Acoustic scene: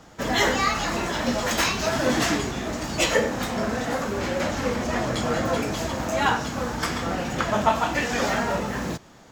restaurant